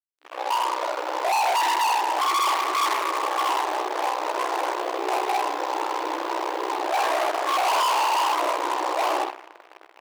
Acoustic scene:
residential area